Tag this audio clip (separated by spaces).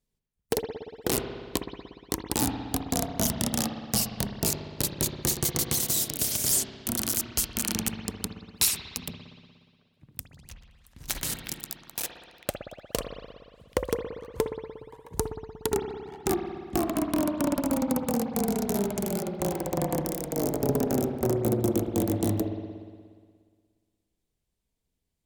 design duct effect foley prop props pull pulling pulls sfx short sound sounddesign tape tension use using